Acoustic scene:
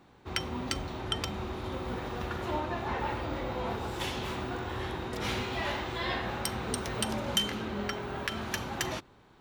restaurant